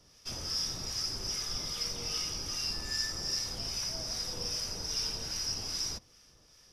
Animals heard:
Bluish-fronted Jacamar, Striped Cuckoo, Undulated Tinamou, White-winged Becard, unidentified bird